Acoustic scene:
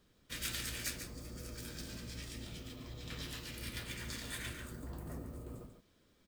restroom